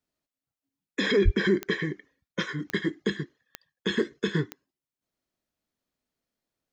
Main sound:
cough